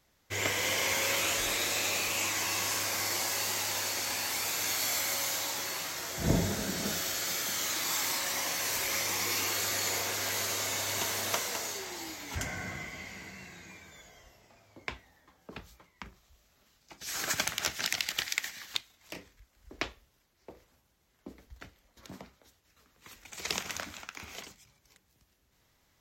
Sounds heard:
footsteps, vacuum cleaner